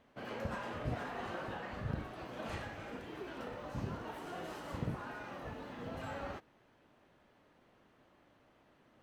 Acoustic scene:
crowded indoor